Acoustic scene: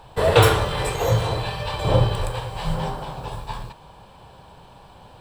elevator